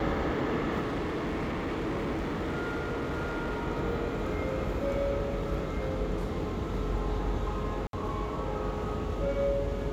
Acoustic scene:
subway station